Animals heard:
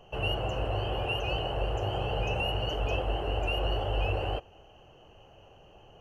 Swamp Sparrow